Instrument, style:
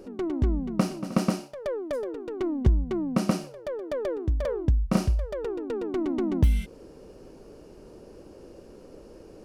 drum kit, rock